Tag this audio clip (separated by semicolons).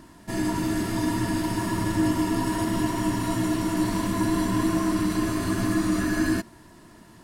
refilling; flushing; toilet-refilling; water; flush; drone; out-of-this-world; toilet; alien; bathroom; sci-fi